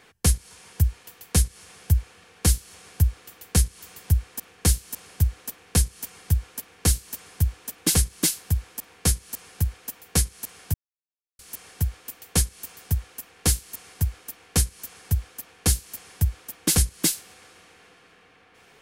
109 bpm 70s style drum loop
here's a custom drum loop from some handpicked and mixed down drums that I made.
drum, loops, 70s